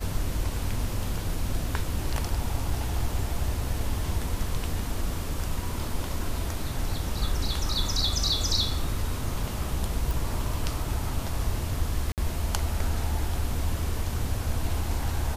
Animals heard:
American Crow, Ovenbird